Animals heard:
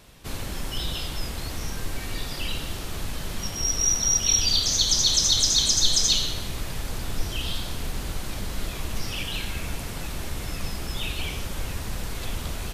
Black-throated Green Warbler, Ovenbird, Red-eyed Vireo, Wood Thrush